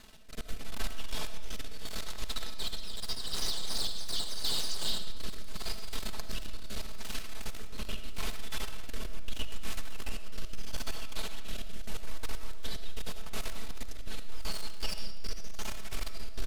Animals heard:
Black-throated Blue Warbler, Black-throated Green Warbler, Eastern Wood pewee, Ovenbird, Red-eyed Vireo, Scarlet Tanager